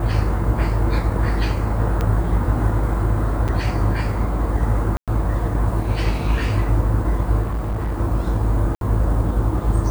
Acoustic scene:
park